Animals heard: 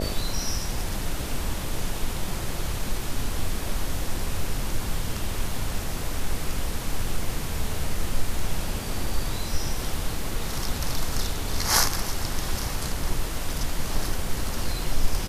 Black-throated Blue Warbler, Black-throated Green Warbler, Ovenbird